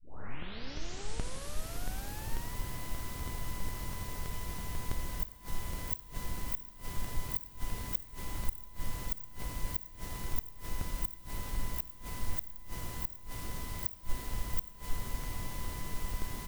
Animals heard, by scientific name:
Metrioptera saussuriana